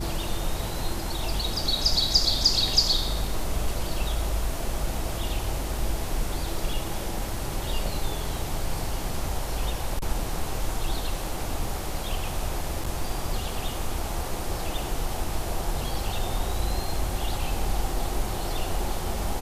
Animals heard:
Eastern Wood pewee, Ovenbird, Red-eyed Vireo